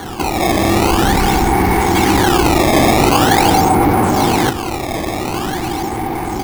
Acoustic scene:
residential area